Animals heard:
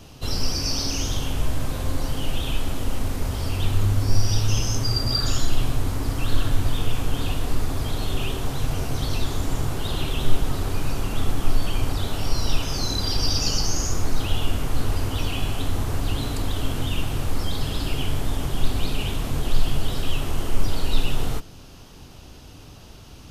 Black-throated Blue Warbler, Black-throated Green Warbler, Red-eyed Vireo